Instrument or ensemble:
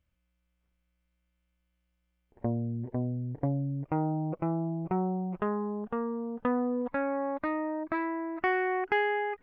electric guitar